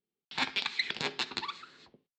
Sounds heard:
squeak